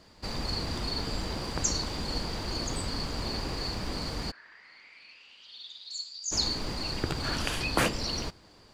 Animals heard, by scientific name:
Gryllus campestris